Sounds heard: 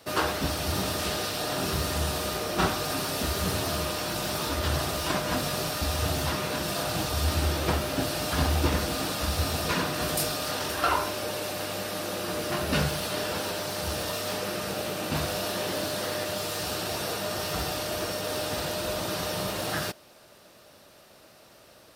vacuum cleaner